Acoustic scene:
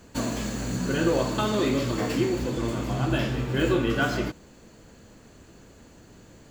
cafe